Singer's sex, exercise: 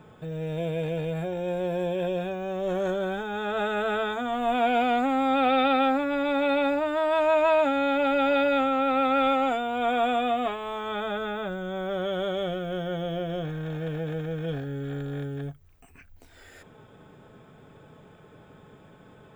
male, scales